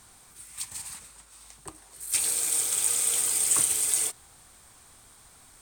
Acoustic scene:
kitchen